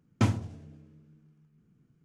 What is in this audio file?
tom med
a percussion sample from a recording session using Will Vinton's studio drum set.
mid, percussion, studio, tom